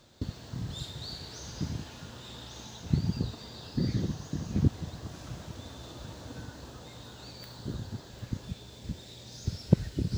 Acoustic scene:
park